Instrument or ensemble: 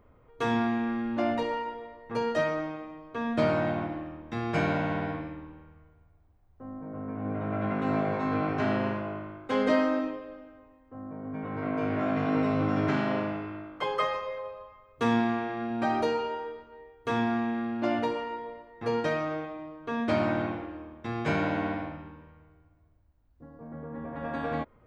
solo piano